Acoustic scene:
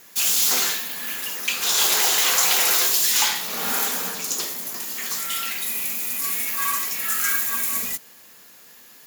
restroom